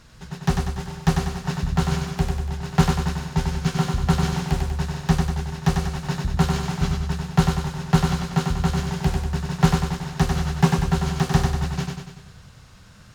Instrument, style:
drum kit, rock